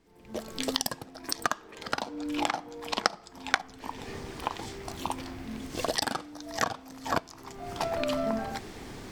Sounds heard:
chewing and mastication, dog, domestic animals and pets, animal